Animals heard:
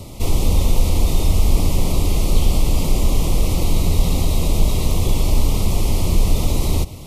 Winter Wren